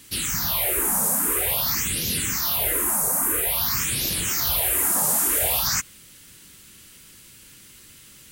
Jimmy's White Noise Sweeps
These sci-fi synth sweeps were created by manipulating white noise with filter sweeps and other effects and then using noise reduction to remove the underlying white noise. You would need to pick through them and cut them up, but they can be useful for sound designing light graphic elements that move around and animate on and off.
frequency-sweeps, sci-fi, swooshes, whooshes